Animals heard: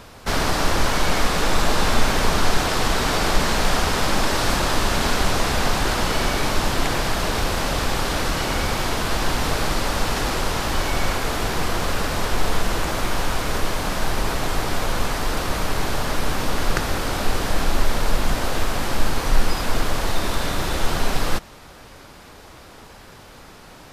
Winter Wren